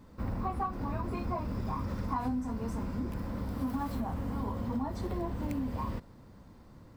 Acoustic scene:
bus